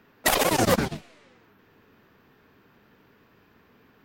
Laser Element Only 2
Laser ripple effect, good for layering with other laser sounds.